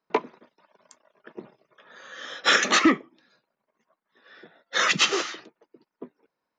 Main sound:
sneeze